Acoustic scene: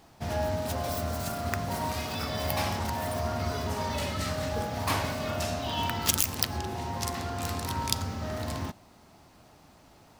cafe